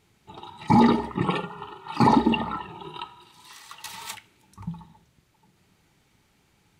Water In Sink
I recorded this using my Sony Cyber-shot camera. All I did was just play around in the sink and got some sounds from pulling the plug a few times to get some gurgling sounds and such. hope this is useful!
bath, bathroom, bathtub, drain, faucet, gargle, glub, gurgle, plug, plughole, sink, tub, water